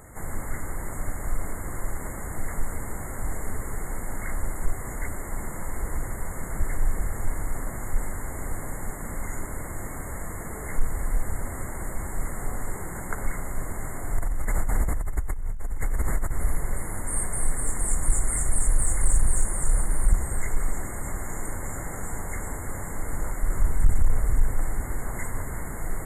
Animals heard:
Black-headed Saltator, Hoffmann's Woodpecker, White-eared Ground-Sparrow